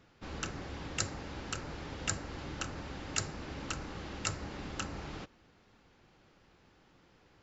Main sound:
valve